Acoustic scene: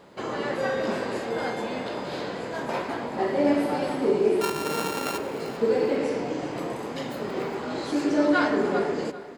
crowded indoor